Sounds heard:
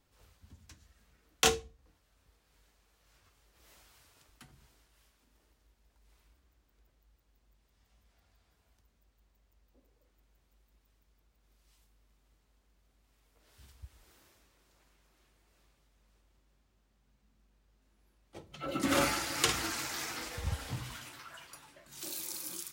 running water, toilet flushing